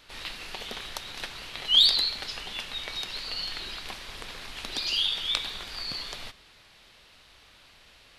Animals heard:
Iiwi